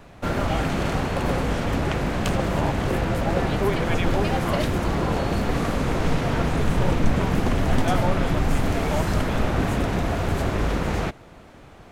Piccadilly Circus Ambience
General ambience from London´s Piccadilly Circus. Recorded with the Zoom H6´ onboard stereo capsule.
ambience, Britain, Circus, city, England, field-recording, London, Piccadilly, UK, United-Kingdom, Zoom